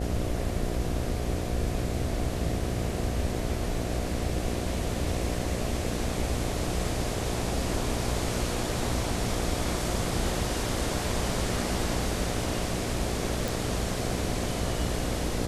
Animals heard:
unidentified bird